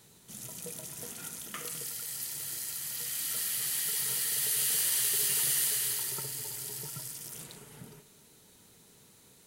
The tap, from low to high intensity opens and then closes slowly.
Foreground.
Recorded with Zoom H4.
Deleted teh background noise and increased the intensity of water in Adobe Audition.
recording, water